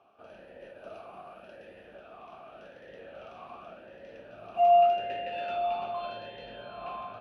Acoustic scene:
elevator